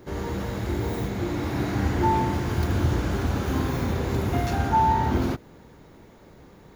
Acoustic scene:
street